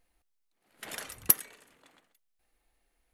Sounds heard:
bicycle, vehicle